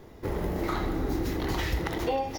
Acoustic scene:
elevator